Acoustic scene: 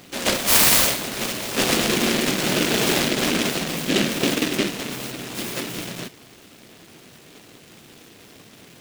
bus